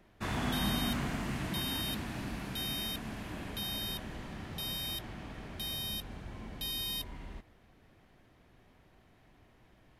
zebra crossing 120711
12.07.2011: about 23.30. the zebra crossing on Niepodleglosci Av. (Poznan in Poland). in front of Economic University. The sound of beeping traffic lights.
beeping, cars, field-recording, noise, poland, poznan, signal, traffic, zebra-crossing